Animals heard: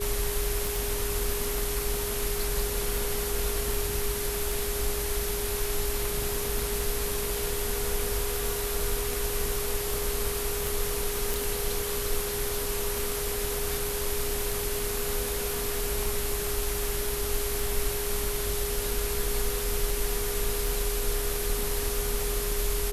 Hawaii Amakihi